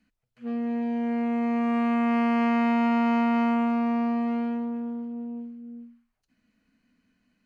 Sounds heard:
wind instrument and woodwind instrument, musical instrument, music